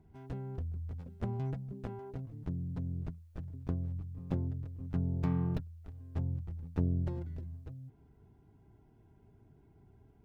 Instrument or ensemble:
acoustic guitar